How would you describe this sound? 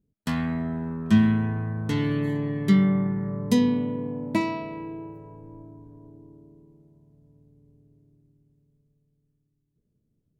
Flamenco Open Strings
Flamenco guitarist just prior to asking why I wanted the open strings played.
acoustic-guitar, flamenco, guitar, instrument, instrumental, nylon-strings, stereo, strings